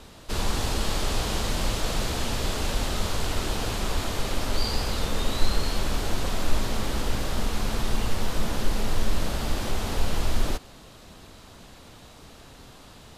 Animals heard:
Eastern Wood pewee